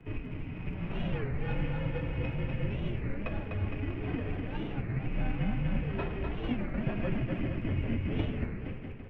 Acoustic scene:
restaurant